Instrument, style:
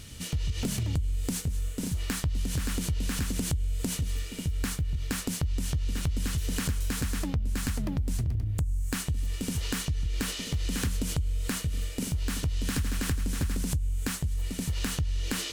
drum kit, afrobeat